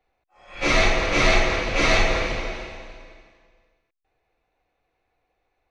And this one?
Several blasts from a laser gun.
Recording Credit (Last Name):